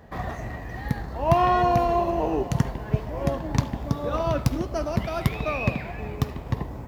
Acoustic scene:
park